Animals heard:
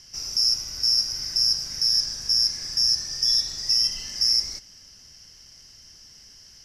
Cinnamon-rumped Foliage-gleaner, Dusky-throated Antshrike, Gray Antbird, Ringed Antpipit